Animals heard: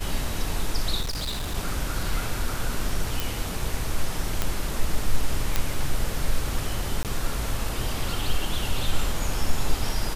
American Crow, Brown Creeper, Ovenbird, Purple Finch, Red-eyed Vireo